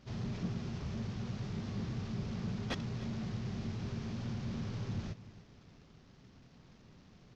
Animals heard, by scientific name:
Leptophyes punctatissima